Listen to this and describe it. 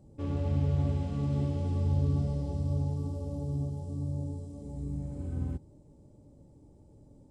relaxation music #46
Relaxation Music for multiple purposes created by using a synthesizer and recorded with Magix studio. Edited with Magix studio and audacity.
waves, meditative, meditation, relaxing, relaxation